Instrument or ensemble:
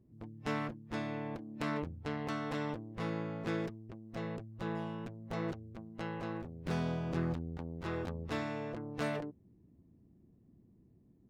acoustic guitar